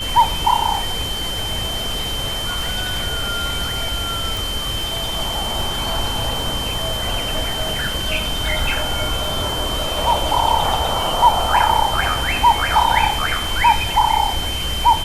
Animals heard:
Slate-colored Boubou